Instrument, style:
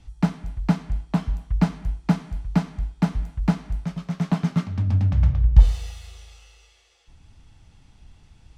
drum kit, punk